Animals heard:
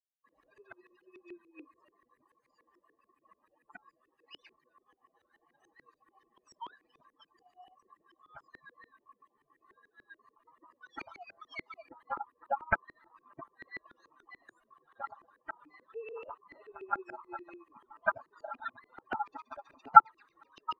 White-headed Buffalo-Weaver